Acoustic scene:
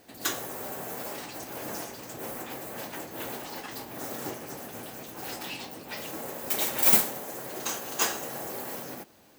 kitchen